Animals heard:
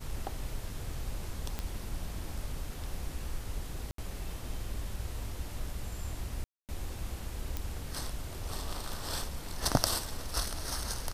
Brown Creeper